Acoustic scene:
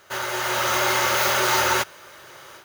restroom